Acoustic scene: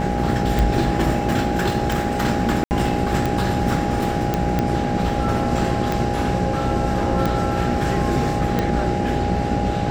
subway